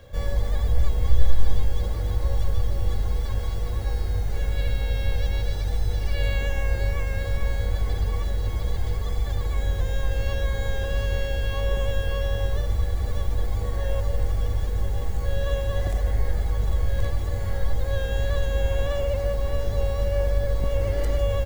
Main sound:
mosquito